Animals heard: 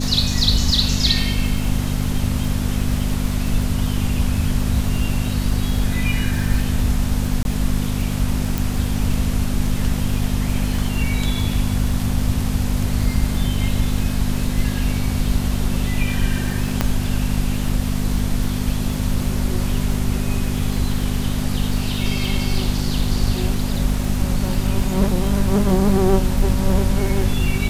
Hermit Thrush, Ovenbird, Red-breasted Nuthatch, Wood Thrush